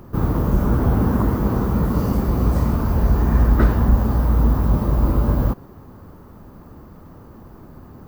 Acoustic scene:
residential area